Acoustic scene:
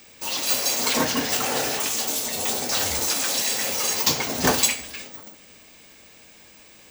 kitchen